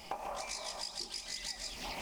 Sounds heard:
bird, wild animals, animal